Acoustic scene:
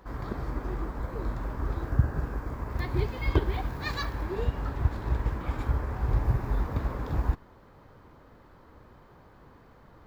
park